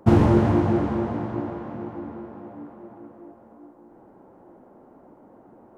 Made with NI Massive